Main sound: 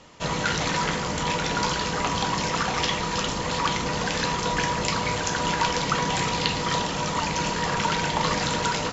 pump